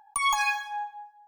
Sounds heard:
alarm